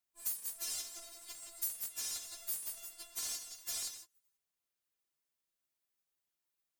Added a few layers of subtle vocals (my voice) and did some remastering.